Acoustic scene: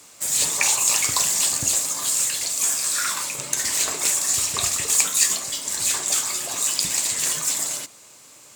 restroom